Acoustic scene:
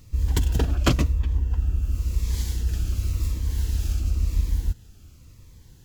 car